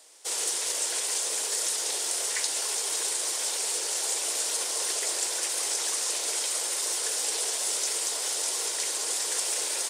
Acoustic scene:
restroom